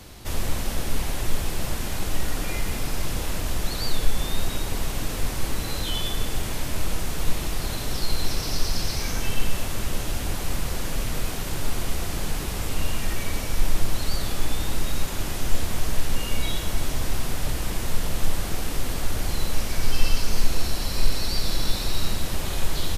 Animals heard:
Black-throated Blue Warbler, Blackburnian Warbler, Eastern Wood pewee, Ovenbird, Pine Warbler, Wood Thrush